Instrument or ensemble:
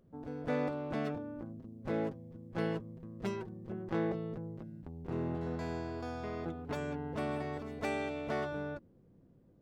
acoustic guitar